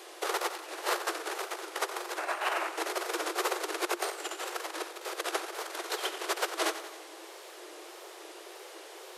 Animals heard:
Red-eyed Vireo, unidentified bird